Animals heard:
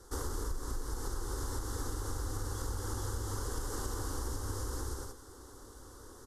Scarlet Tanager